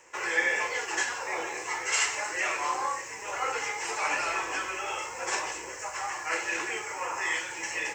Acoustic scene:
restaurant